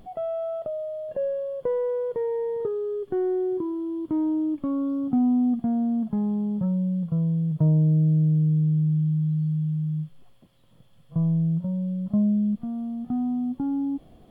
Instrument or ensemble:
electric guitar